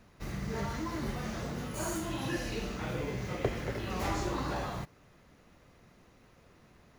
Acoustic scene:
cafe